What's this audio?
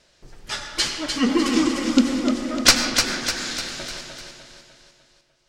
WALLAEYS Jeremy 2015 2016 TheAsylum
Welcome to the Asylum !
This creepy sound is the recording sound of laughts that I cut to work with other sound to immerse us in a creepy atmosphere of mental asylum. I transformed the laughs in tears by reducing speed, and a delay to add an effect of inaccuracy.
Typologie (cf. P. Schaeffer):
V = continu varié
C’est un groupe de son nodal
La timbre harmonique de ce son est métallique,
La microstructure du son peut être associé à un son étrange , déstabilisant .
Le grain du son est à la fois lisse et rugueux. Le son comporte de vibrato notamment dans la voix.
L’attaque du son est assez douce pour ensuite laisse place à des sons plus fort. C’est une dynamique graduelle.
Le son possède des variations en forme d’escalier.
Profil de Masse : Site
voice, sinister, Asylym, horror, creepy, tears, sad, evil, nightmare, loud